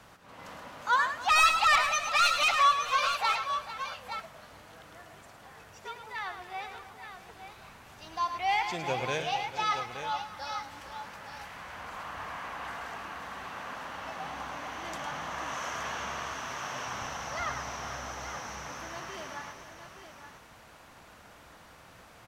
08092014 Torzym playing children
Fieldrecording made during field pilot reseach (Moving modernization
project conducted in the Department of Ethnology and Cultural
Anthropology at Adam Mickiewicz University in Poznan by Agata Stanisz and Waldemar Kuligowski). Playing children in the center of Torzym - on Warszawska St. (Lubusz). Recordist: Robert Rydzewski, editor: Agata Stanisz. Recoder: zoom h4n + shotgun
children, fieldrecording, lubusz, playing, poland, street, torzym